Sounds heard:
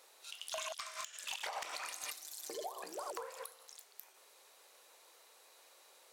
splash and splatter, liquid